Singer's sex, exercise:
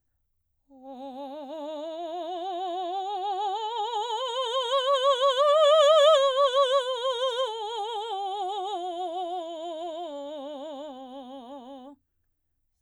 female, scales